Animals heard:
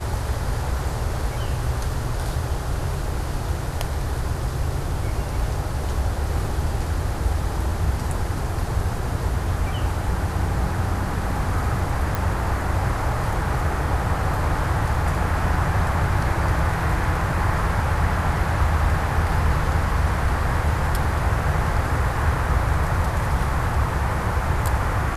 unidentified bird